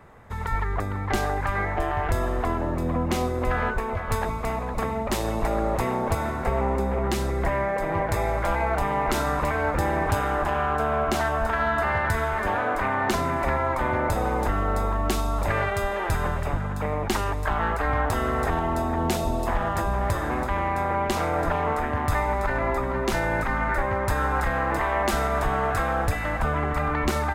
Kicked out some old school 60' shoo-op for ya'll. 120 BPM key of G.